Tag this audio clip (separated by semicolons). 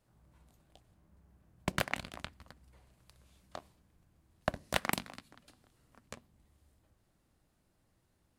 2014; doctor-puigvert; february; mysounds; sonsdebarcelona